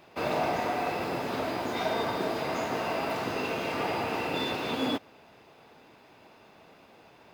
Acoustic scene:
subway station